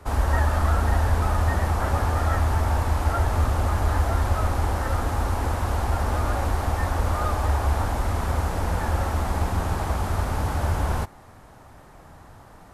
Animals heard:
Canada Goose